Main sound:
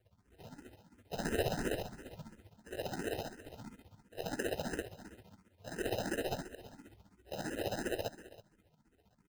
sigh